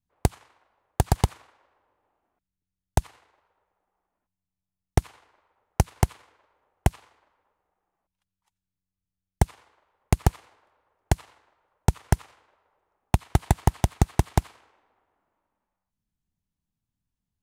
39 rounds fired from a short barrelled AK 47 into a snowy mountainside.
The shortened barrel gives the gun a louder, more powerful report. This doesn't really make the weapon any more effective (in fact, it does the opposite), but it sounds and looks cool.
This sound was recorded using a Tascam DR-40x. The only editing done to the sound is cutting out the silence in between reloading.